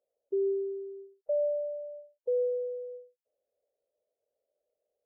A320 tritone chime
This tri-tone chime can be heard on some Airbus aircraft. It is used when the crew is about to make an announcement.
A320, Aircraft, Airplane, Announcement, Captain, Chime, Plane, Seatbelt